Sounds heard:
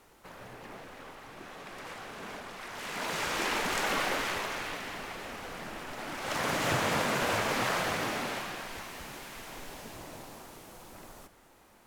waves and surf, ocean, water